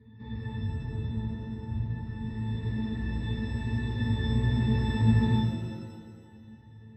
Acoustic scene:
residential area